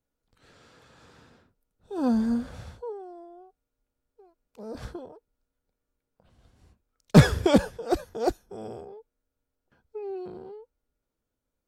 AS028438 grief
voice of user AS028438
affliction, anguish, grief, heartache, heartbreak, human, male, man, sorriness, sorrow, vocal, voice, woe, wordless